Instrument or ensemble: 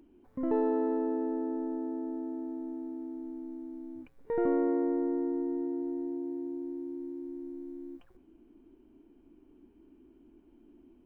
electric guitar